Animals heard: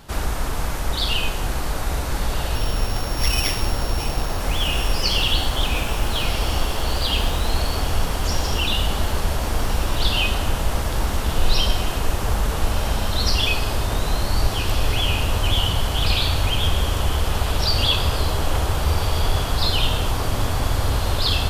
Eastern Wood pewee, Red-eyed Vireo, Scarlet Tanager